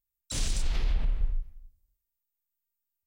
Unrelenting Shotgun
A nice shotgun sound that packs a punch
Recorded with Sony HDR-PJ260V then edited using Audacity and Flstudio